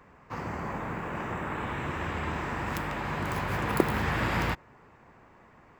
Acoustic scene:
street